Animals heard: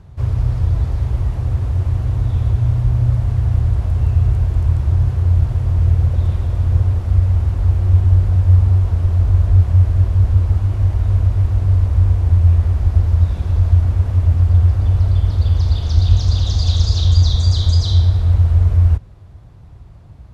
Ovenbird